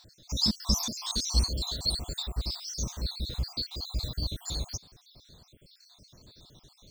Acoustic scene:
park